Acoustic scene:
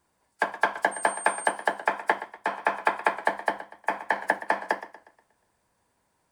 kitchen